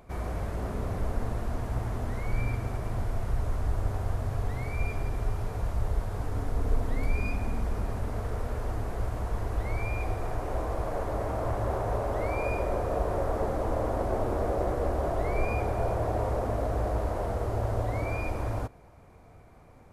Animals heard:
Great Crested Flycatcher